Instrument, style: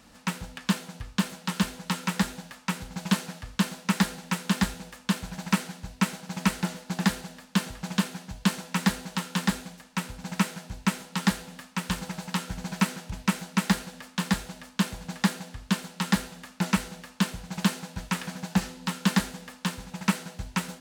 drum kit, neworleans